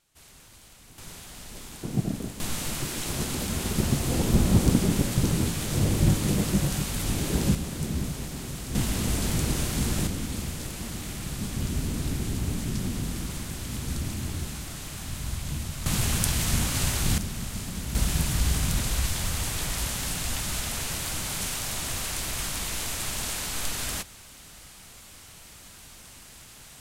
Rode NT4 placed centered and perpendicular to an outside window, fed into an maudio Delta1010LT. Slight clipping on the larger thunder claps, had the input slightly too high. This is a sample of about an hours worth of recordings I got on this storm. Heavy rain and the lightning got so bad later I had to shut off my computer. 3AM couldnt sleep.
rain, thunder, thunderstorm, clipping